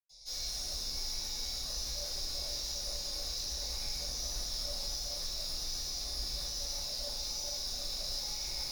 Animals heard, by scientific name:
Boana albopunctata, Boana lundii, Physalaemus cuvieri